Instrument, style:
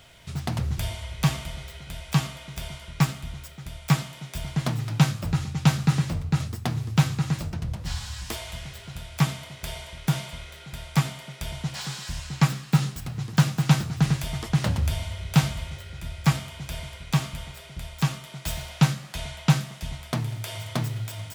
drum kit, rock